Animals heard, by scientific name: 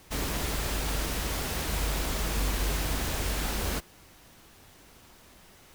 Omocestus raymondi